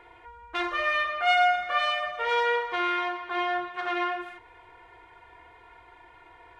Last Post 2
bugle, bugle-call, bugler, ceremony, commemoration, funeral, last-post, military, stereo, ultimate-sacrifice, xy